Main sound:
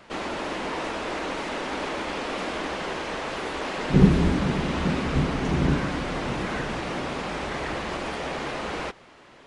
thunder